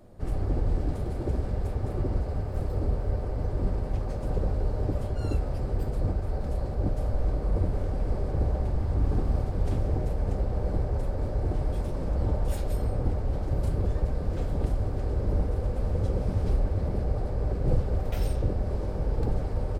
night passenger wagon 4
Ride in the passenger wagon at night. Conductor clank dishes. Creaking door.
Recorded 30-03-2013.
XY-stereo.
Tascam DR-40, deadcat
train, night, conductor, passenger-wagon, passenger, wagon, railway, rumble, travel, trip, dishes, clank, noise